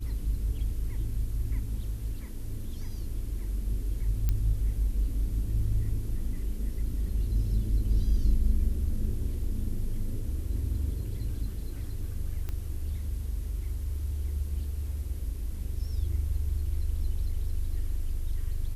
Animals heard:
Erckel's Francolin, Hawaii Amakihi, House Finch